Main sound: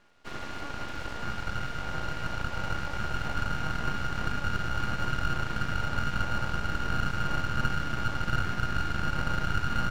fan